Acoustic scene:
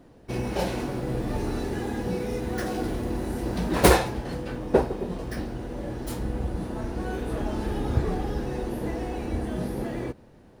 cafe